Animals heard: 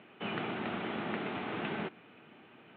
American Robin